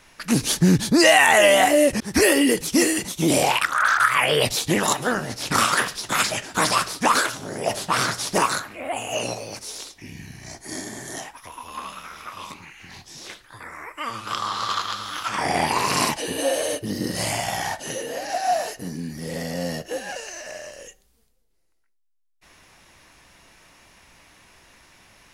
A raging infected sees humans and chases them while screaming.
Mater Morrigan Films 2018
terrifying, thrill, creepy, hunter, human-chase, nightmare, run-for-your-life, suspense, spooky, killer, terror, horror, I-Am-Leyend, 28-Days-Later, freak, World-War-Z, scary, fear, The-Last-Man-on-Earth, Left-4-Dead, monsters, persecution, infected, zombies, insane, The-Walking-Dead, sinister, Omega-Man